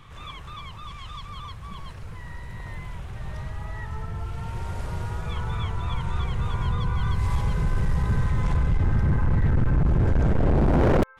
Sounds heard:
gull and seagull, waves and surf, siren, alarm, bird, wild animals, animal, ocean, water